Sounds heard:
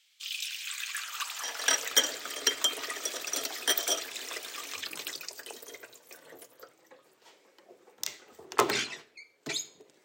cutlery dishes, running water, wardrobe drawer open close